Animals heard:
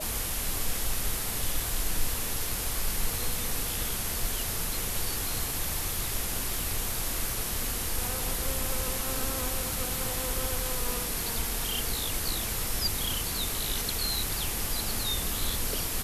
Eurasian Skylark